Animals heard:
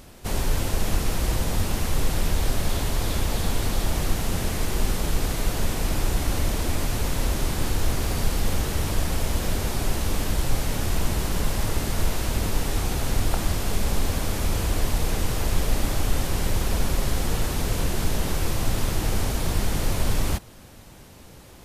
Ovenbird